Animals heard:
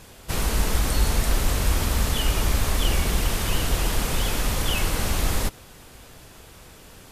American Robin